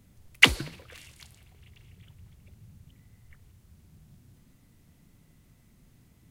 Ice Hit 7
melt, foley, ice, ice-crack, crack, break